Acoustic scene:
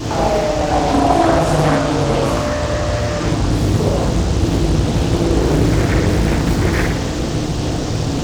subway